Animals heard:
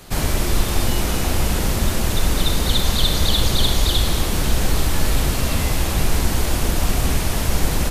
Hermit Thrush, Ovenbird